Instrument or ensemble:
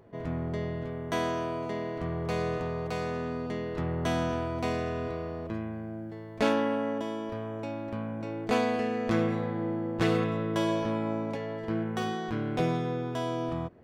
acoustic guitar